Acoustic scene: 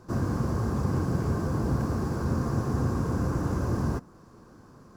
subway